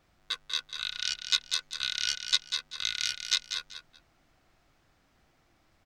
Guirro played by me for a song in the studio.
rhythm, percussion, guirro, latin